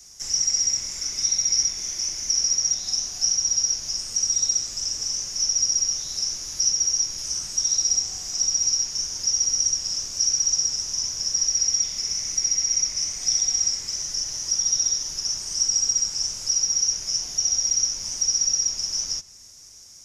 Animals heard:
Plumbeous Antbird, Thrush-like Wren, unidentified bird